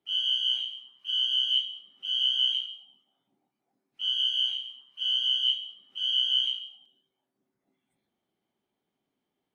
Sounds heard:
alarm